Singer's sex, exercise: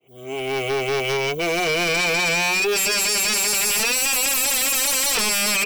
male, arpeggios